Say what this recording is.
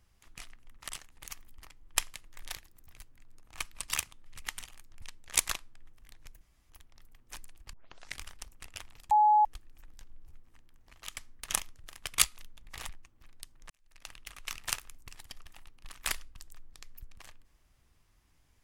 Me doing a quick solve of a 3x3x3 Cube